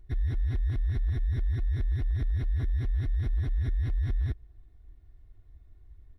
quantum radio snap006
Experimental QM synthesis resulting sound.
drone, noise